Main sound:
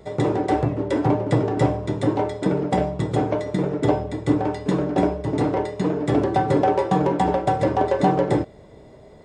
drums